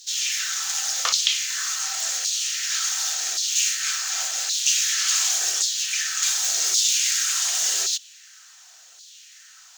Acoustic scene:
restroom